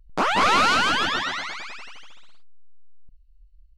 Drones Rising
Alien, space, game